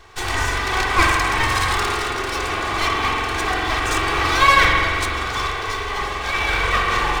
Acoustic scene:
park